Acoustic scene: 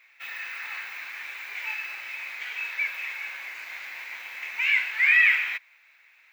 park